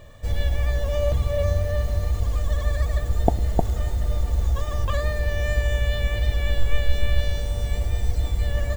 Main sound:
mosquito